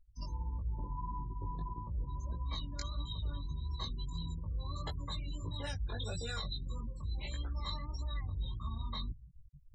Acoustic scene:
car